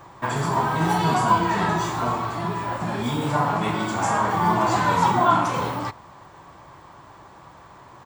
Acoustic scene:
crowded indoor